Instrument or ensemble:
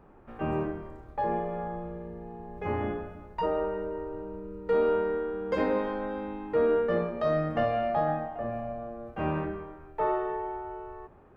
solo piano